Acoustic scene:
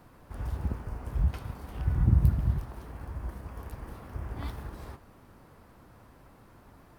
residential area